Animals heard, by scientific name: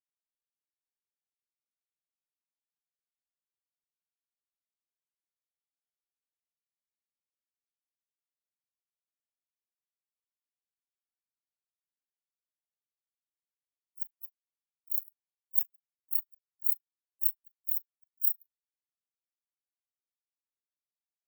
Metrioptera buyssoni